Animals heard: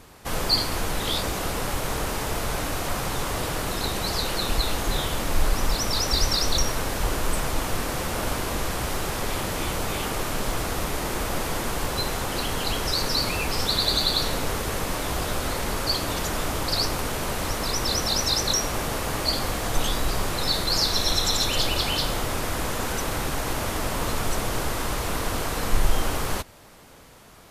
Dusky Flycatcher, Lincoln's Sparrow, MacGillivray's Warbler, Steller's Jay